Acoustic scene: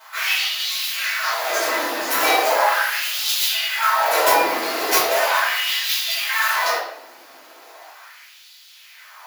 crowded indoor